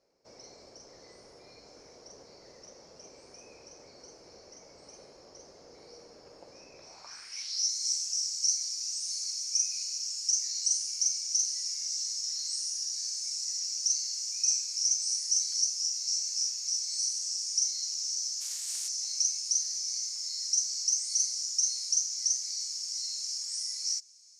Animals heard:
Plain-winged Antshrike, Ruddy Quail-Dove, Spot-winged Antshrike, Thrush-like Wren, unidentified bird